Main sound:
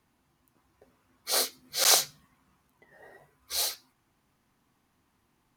sniff